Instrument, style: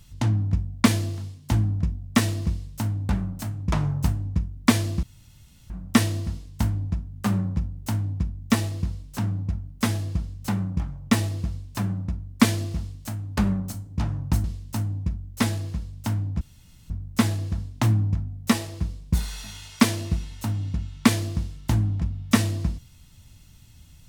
drum kit, rock